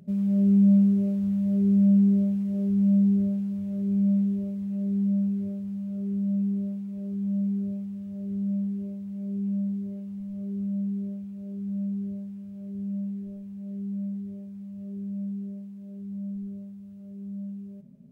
This sound was created using three Korg Monotrons (Original, Duo and Delay) with the help of a Behringer V-amp2 for FX and feedbacks. All the sounds were manipulated in real-time, no post-processing was done to the track. Ideal for sampling and create new SFX or for ambiances. The title correspond to the date when the experiment was done.
Ambiance, Ambience, Ambient, Atmosphere, Cinematic, Dark, Drone, Film, Free, Horror, Movie, Spooky, suspenseful